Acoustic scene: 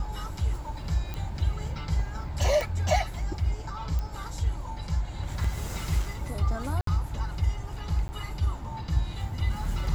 car